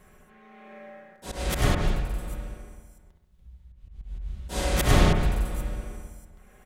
Impact Metal Texture
Metal and oxide impact.
Big crush of metal.
big, Impact, crushes, oxide, Metal, Smash, scrap